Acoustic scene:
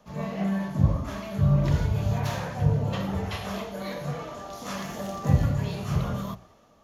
cafe